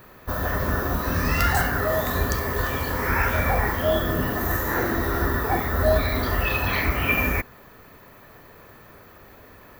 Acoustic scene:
park